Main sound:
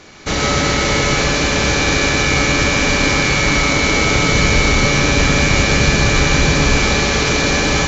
pump